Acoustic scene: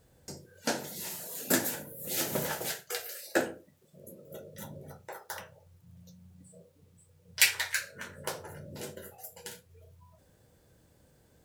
restroom